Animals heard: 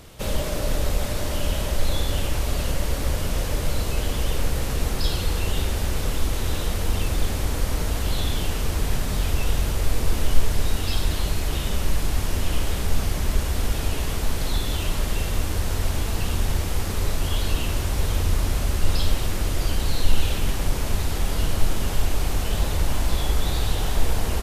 Blue-headed Vireo, Yellow-bellied Flycatcher